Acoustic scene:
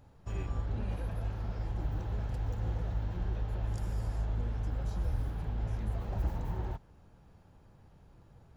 car